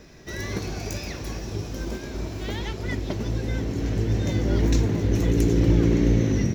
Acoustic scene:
residential area